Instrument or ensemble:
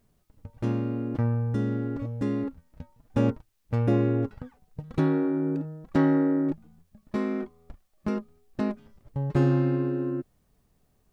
acoustic guitar